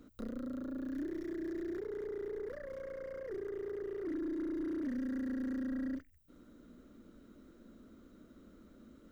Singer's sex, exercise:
female, arpeggios